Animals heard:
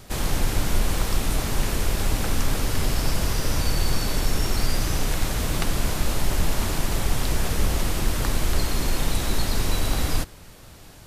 Black-throated Green Warbler, Winter Wren